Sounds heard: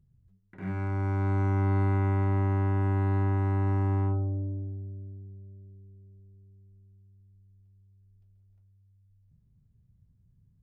bowed string instrument, musical instrument, music